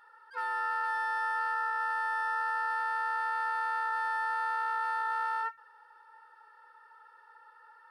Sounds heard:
wind instrument and woodwind instrument, musical instrument, music